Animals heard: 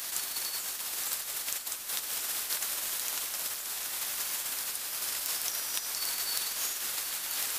Black-throated Green Warbler